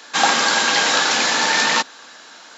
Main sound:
pump